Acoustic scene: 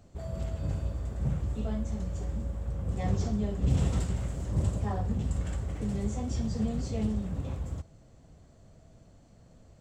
bus